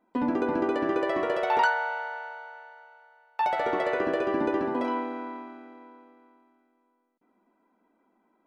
Dreamy harp transitions.